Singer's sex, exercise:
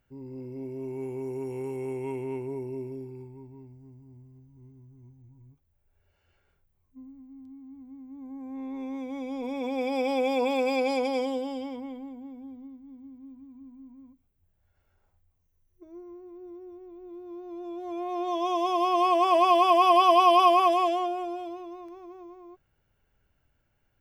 male, long tones